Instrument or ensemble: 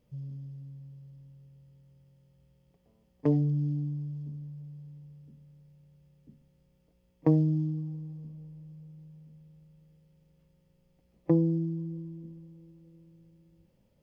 electric guitar